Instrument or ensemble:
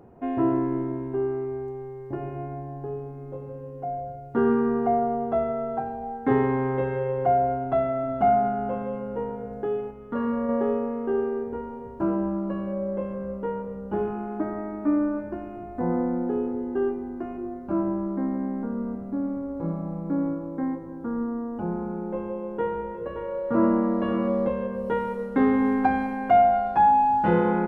solo piano